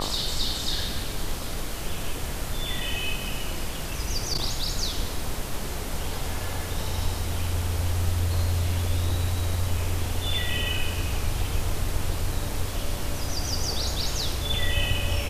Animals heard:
Chestnut-sided Warbler, Eastern Wood pewee, Ovenbird, Wood Thrush